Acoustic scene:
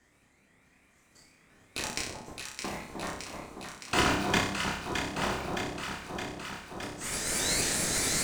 kitchen